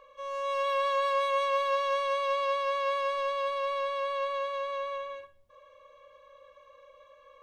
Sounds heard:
bowed string instrument, musical instrument, music